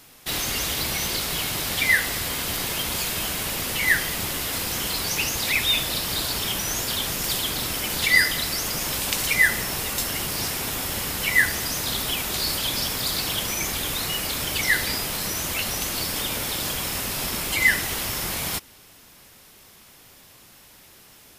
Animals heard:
African Black-headed Oriole, Common Bulbul